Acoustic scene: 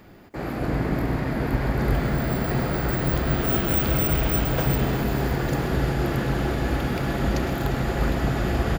street